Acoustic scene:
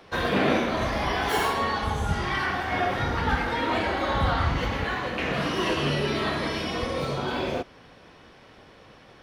crowded indoor